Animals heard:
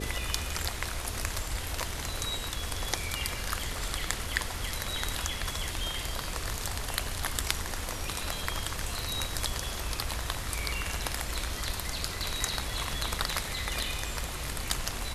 Black-capped Chickadee, Northern Cardinal, Wood Thrush